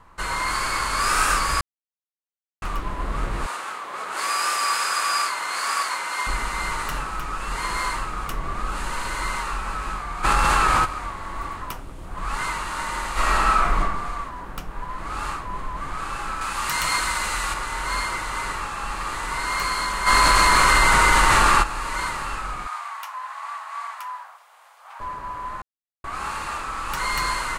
A door is trying to keep itself closed with a strong wind (very fast thanks to the mountain). You can notice the cracks: it's old, more than 30 years old.
I left a wall clock running by mistake, but I think it can't be noticed. If you do and don't want it, I have another recording with it stopped (same name, number 2)
Recorded with a Zoom H4n.
Credit is optional: don't worry about it :) completely free sound.
scary, bad